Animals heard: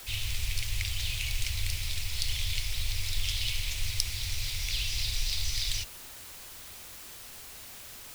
Ovenbird, Red-eyed Vireo